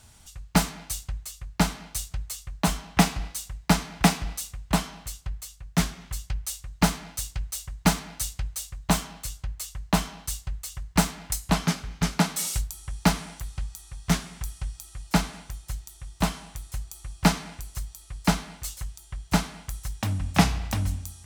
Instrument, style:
drum kit, rock